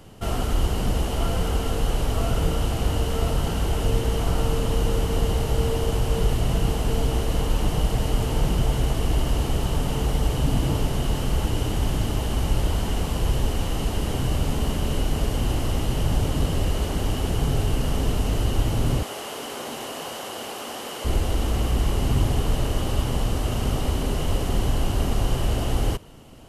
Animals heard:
Canada Goose